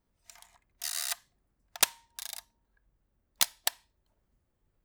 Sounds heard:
camera, mechanisms